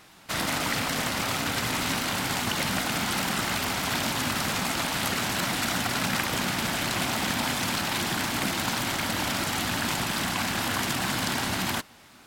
Close mic recording of a small river ford in UK